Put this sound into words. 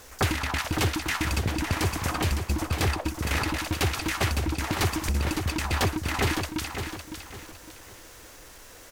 A four bar four on the floor electronic drumloop at 120 BPM created with the Aerobic ensemble within Reaktor 5 from Native Instruments. Very experimental and disturbed electro. Normalised and mastered using several plugins within Cubase SX.